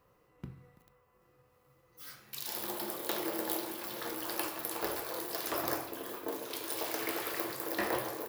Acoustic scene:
restroom